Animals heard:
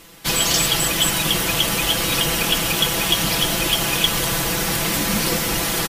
Yellow-breasted Apalis